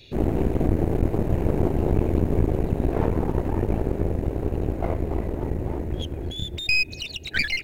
CFv1 track06
california, sherman-island, sturnella-neglecta